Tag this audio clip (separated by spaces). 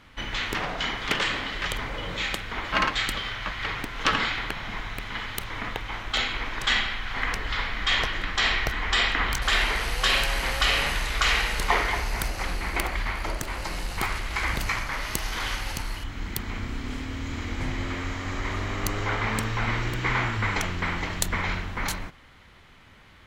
construction work tools